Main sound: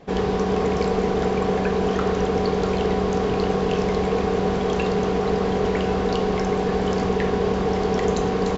pump